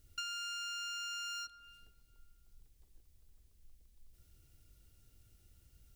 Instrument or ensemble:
accordion